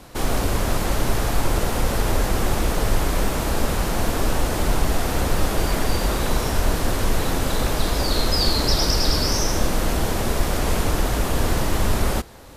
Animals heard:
Black-throated Blue Warbler, Black-throated Green Warbler, Ovenbird